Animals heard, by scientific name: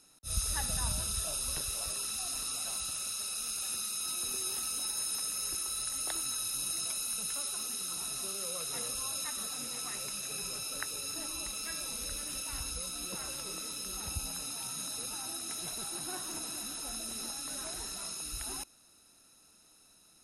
Macrosemia kareisana